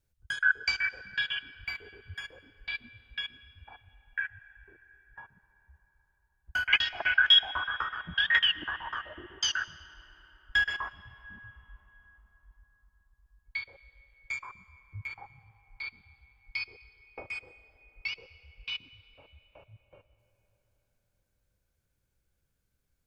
Just pressing random notes on a piano run through a filter gate. Could be used for some sort of alien sound effect or something.